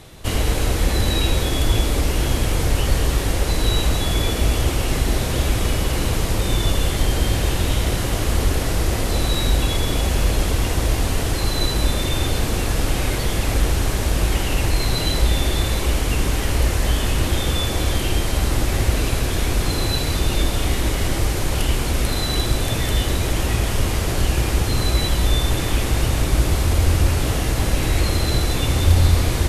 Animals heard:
Black-capped Chickadee